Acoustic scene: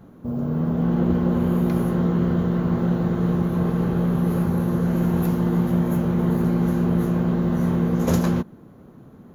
kitchen